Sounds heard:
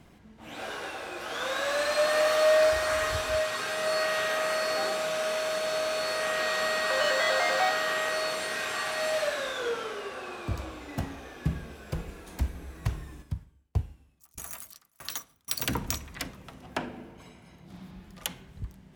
bell ringing, door open close, footsteps, keychain, vacuum cleaner